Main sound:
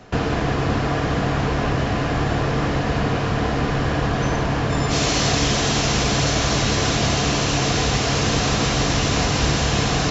fan